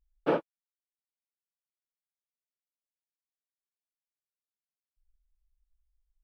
Lo Fi 12-bit Nova Gun Rounds Gunshots Shooter Shells Rifle Old Converter Etx - Nova Sound
Explosive, Arms, Firearms, 5, Nova, 8-bit, Cyber, Weapons, Sound, Gunner, Digi, Shooter, 7, Dark, 8bit, 8, Guns, Shoot, Shooting, bit, Digital, bits, Shot, Explosion, Bombs